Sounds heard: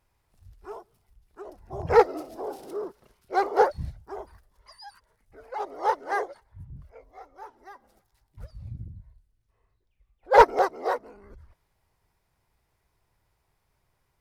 dog, domestic animals and pets, animal